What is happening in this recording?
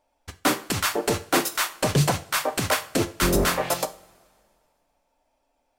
Music Loop to be played as background, trying to be funky.
loop, groovy, music, percussion-loop